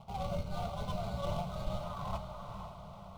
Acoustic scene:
crowded indoor